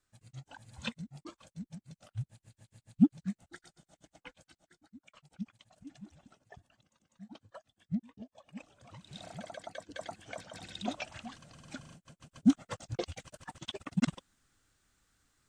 This is a processed waveform of water. I made it with fruity loops granulizer. Enjoy :)